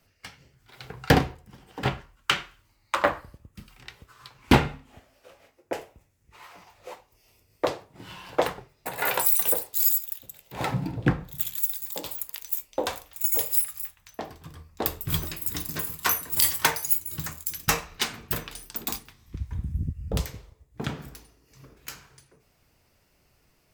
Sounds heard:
door open close, footsteps, keychain, wardrobe drawer open close